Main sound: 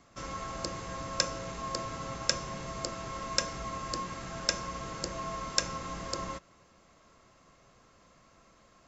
valve